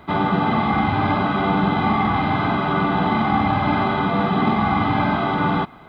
This is a drone created in Ableton Live.
I processed this file:
using Live's built in Ressonator effect (tuned to C#) followed by an SIR (And Impulse Response) effect.